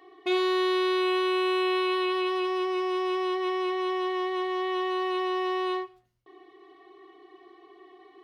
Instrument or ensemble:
saxello